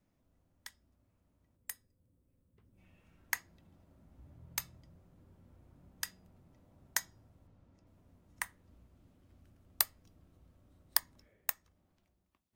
Bedside Lamp Switch On/Off
14 inch Metallic adjustable lamp with turn based switch.